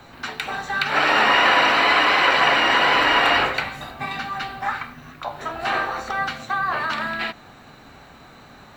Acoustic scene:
cafe